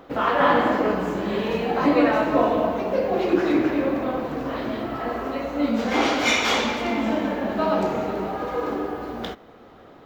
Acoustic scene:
crowded indoor